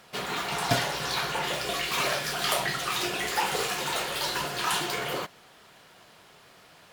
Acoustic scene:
restroom